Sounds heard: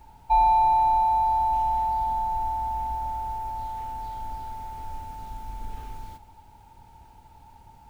doorbell, door, domestic sounds and home sounds, alarm